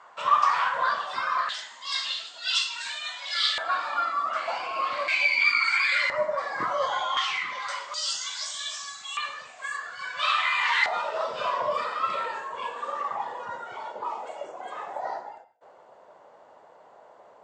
Kids at school on the playground during recess. Recorded with and Android cell phone and mixed in Garageband.